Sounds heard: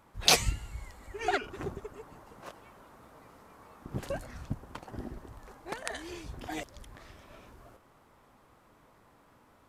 laughter, human voice